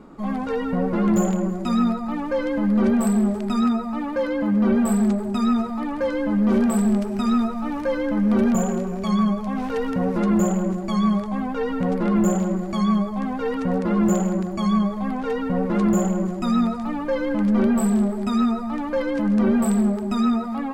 the bear
star, future, sounds, radio, SUN, space, wave